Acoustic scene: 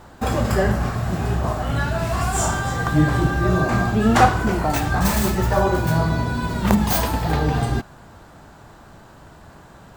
restaurant